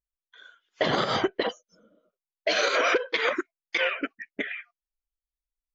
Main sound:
cough